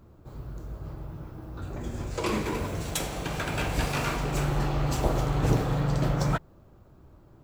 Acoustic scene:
elevator